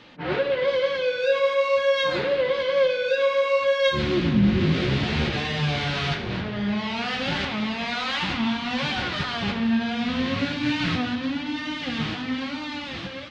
An electric guitar imitating the sound of a Harley motorcycle going off into the distance.
Bar, Distorted, Electric, Guitar, Metal, Music, Riff, Whammy